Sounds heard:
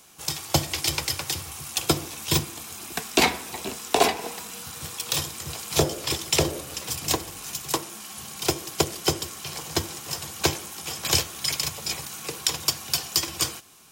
cutlery dishes